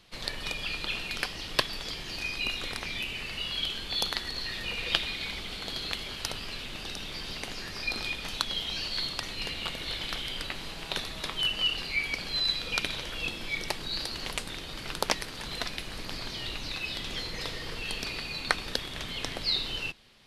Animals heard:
Apapane, Iiwi